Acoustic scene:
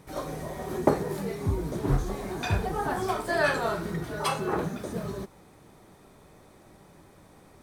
cafe